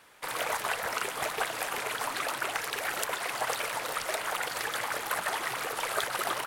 Field recording of a river in Norway. Taken with a zoom h4 recorder.